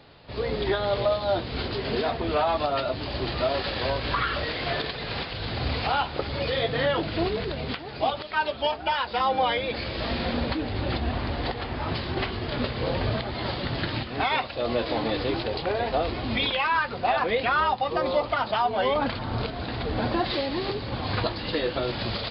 CRATO FEIRA
People buying spices on a quiet day at the streetmarket in Crato, Ceara Brazil-northeast
brazil, field-recording, market, portuguese, streetsellers, talking